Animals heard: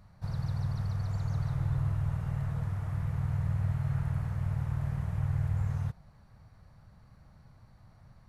Swamp Sparrow